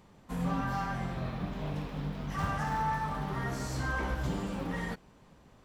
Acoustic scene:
cafe